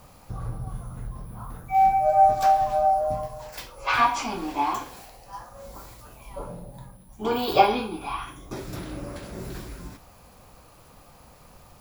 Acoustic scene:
elevator